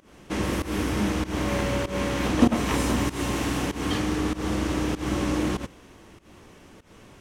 construction backhoe digging up street shovel pavement chunks into dump truck4 Montreal, Canada
backhoe, chunks, construction, digging, into, pavement, shovel, street, up